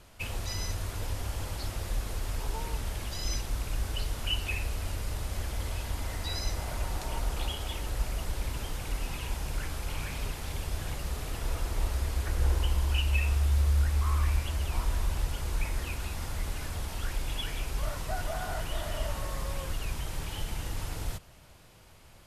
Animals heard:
Common Bulbul, Gray-backed Camaroptera